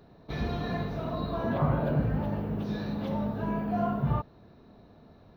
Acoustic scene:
cafe